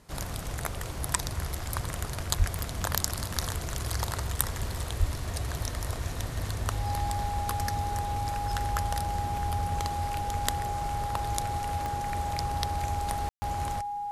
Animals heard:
Northern Cardinal